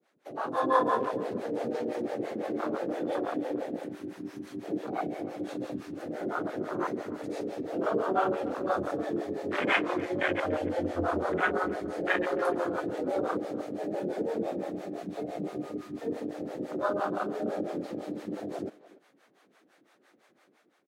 hall entrance of a building reverb ambient distant traffic in street
entrance, ambient, hall, indoors, distant, building, traffic, reverb